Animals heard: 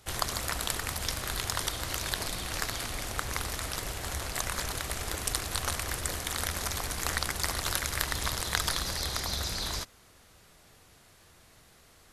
Ovenbird